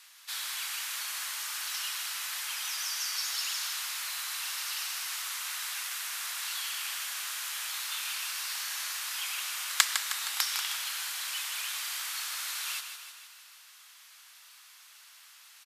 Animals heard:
Black-throated Blue Warbler, Chestnut-sided Warbler, Ovenbird, Red-eyed Vireo, Winter Wren